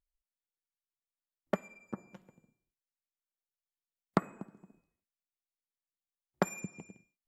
Heavy Key Drop On Carpet multiple
Heavy metal key dropped onto floor